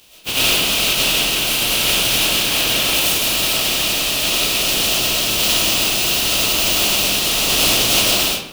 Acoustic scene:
subway